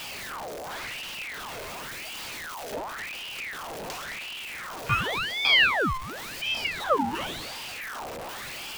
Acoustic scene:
elevator